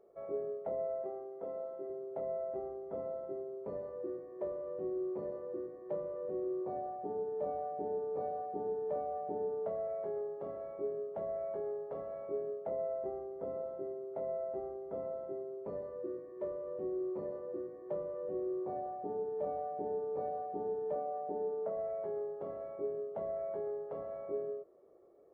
Dark loops 028 piano 80 bpm
80, 80bpm, bass, bpm, dark, loop, loops, piano